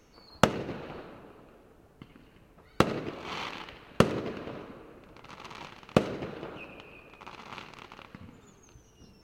Firework Display 2 - Re-upload!
blasts, explosions, explosives, fireworks, pyrotechnics, rockets